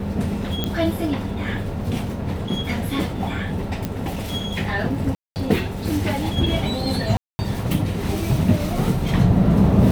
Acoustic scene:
bus